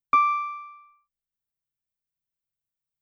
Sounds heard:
piano, keyboard (musical), musical instrument, music